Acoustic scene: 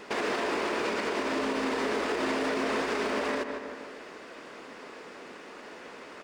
street